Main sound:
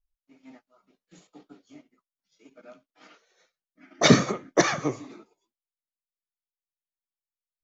cough